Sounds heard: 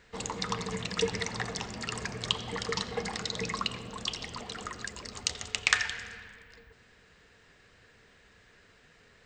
water tap and faucet, water, liquid, domestic sounds and home sounds